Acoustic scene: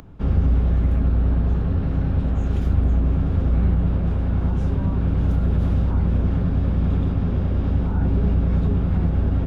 bus